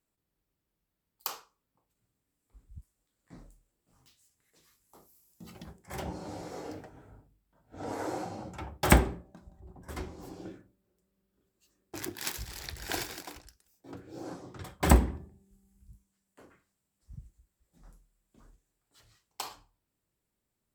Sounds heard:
footsteps, light switch, wardrobe drawer open close